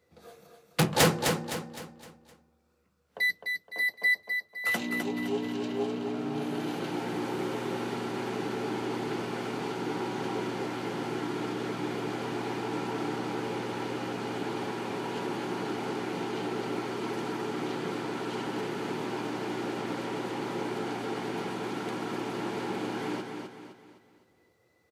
Microwave sounds
Opening the door; closing the door; pushing some buttons; the microwave running; and the piercing beep to let you know it's finished.
Recorded for the visual novelette/FMV game, "Who Am I?"
beep, beeping, buzz, buzzing, cook, door, drone, food, hum, humming, microwave, microwaving, run, running